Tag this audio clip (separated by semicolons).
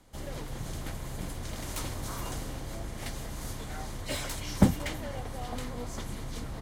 ambience; bus; field-recording; public; transportation